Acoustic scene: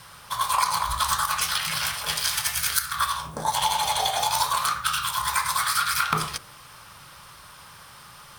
restroom